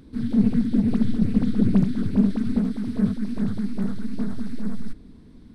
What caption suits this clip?
Space Ship Sound Design